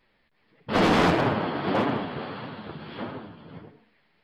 An artificial thunder I recorded for one of my projects. I blew my microphone to make this effect and pitched it a bit lower and added a slight reverb in Audacity.
Coincidentally, this is actually recorded on a rainy day. XD
mouth, sfx, sound, rumble, effect, artificial, thunder